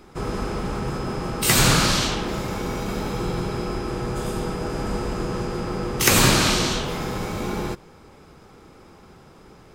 Pomp CBR
This is a mix of two layer of the same environment in the CBR concrete factory. One is a distant stereo ambiance recording, the other is a close-up of the same machine, in mono. The mono was done with a Sanken CS3e on a Tascam DR-100, the stereo with the built in Omni mics of the DR-100. Mixed in reaper. Recording was done on the 16th of december 2014.